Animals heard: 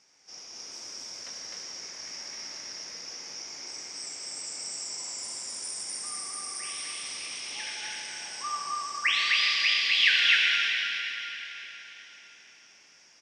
Gray Antbird, Screaming Piha